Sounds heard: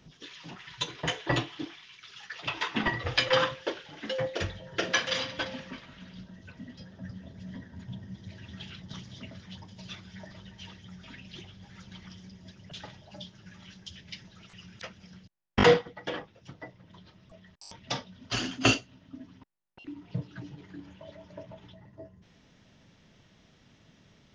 cutlery dishes, running water